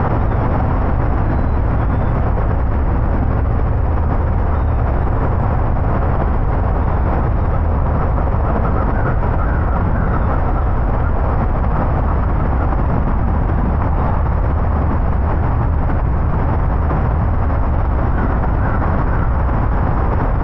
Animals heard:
American Crow, Cedar Waxwing